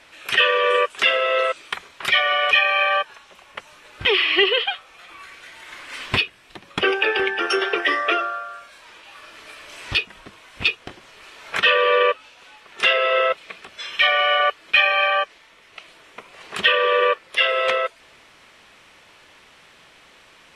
19.12.2010: about. 19.30. sound toy. M1 supermarket in Poznan.